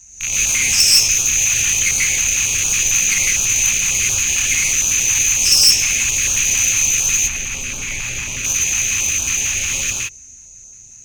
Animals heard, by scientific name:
Dendropsophus minutus, Leptodactylus podicipinus, Pithecopus azureus